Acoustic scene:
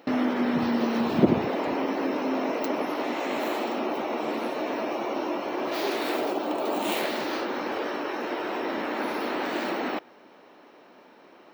residential area